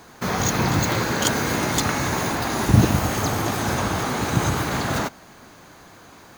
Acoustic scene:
street